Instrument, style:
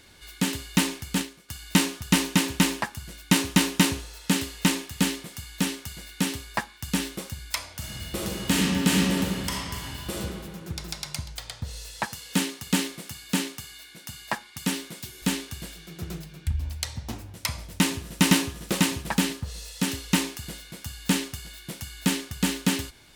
drum kit, afrocuban